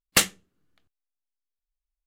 Sound of crossbow firing/shooting made by recording a mouse trap. Originally recorded for a University project, but thought they could be of some use to someone.